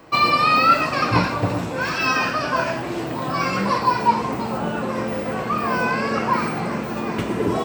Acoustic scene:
cafe